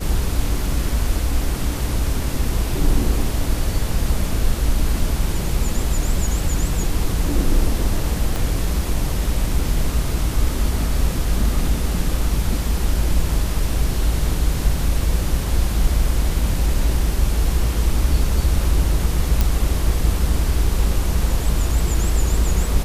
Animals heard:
Black-and-white Warbler, Black-throated Green Warbler